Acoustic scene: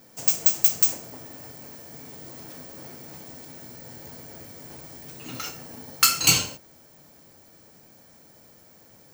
kitchen